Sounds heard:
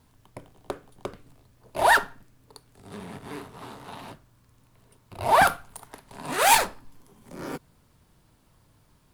zipper (clothing), domestic sounds and home sounds